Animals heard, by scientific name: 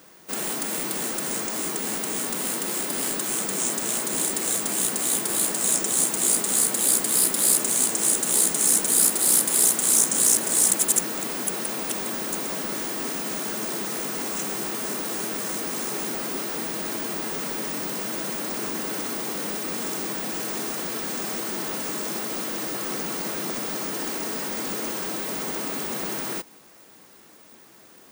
Chorthippus mollis